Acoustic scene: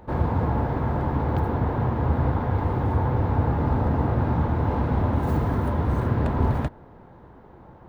car